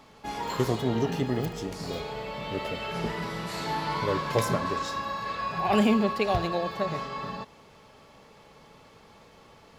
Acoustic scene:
cafe